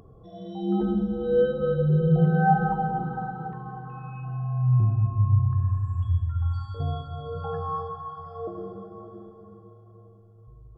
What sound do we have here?
An abstract soundscape created in Zebra depicting a melodic interpretation of radio wave transmission in outer space.
synthesized, abstract, soundscape, Zebra